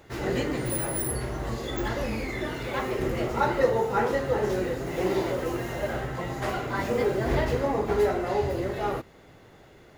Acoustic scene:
cafe